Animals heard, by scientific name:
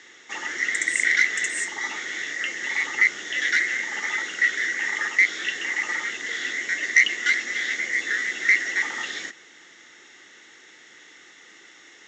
Boana bischoffi, Boana prasina, Sphaenorhynchus surdus